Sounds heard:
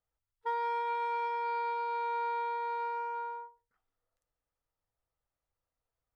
wind instrument and woodwind instrument, musical instrument, music